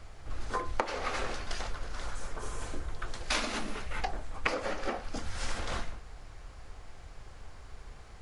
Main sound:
sheep or goat bleat